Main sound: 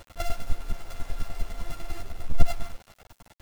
mosquito